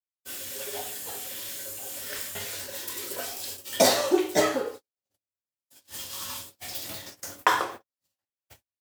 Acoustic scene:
restroom